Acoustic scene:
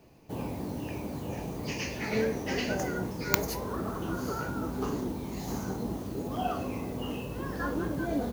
park